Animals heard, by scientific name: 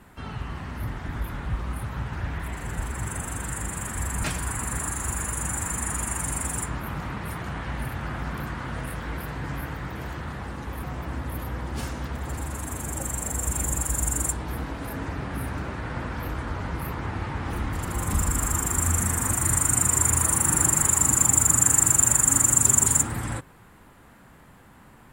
Tettigonia cantans